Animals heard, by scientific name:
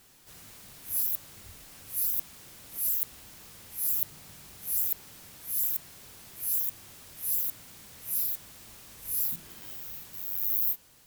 Antaxius kraussii